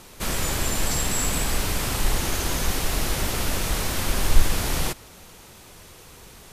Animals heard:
Golden-crowned Kinglet